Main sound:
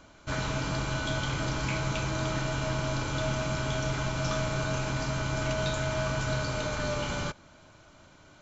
pump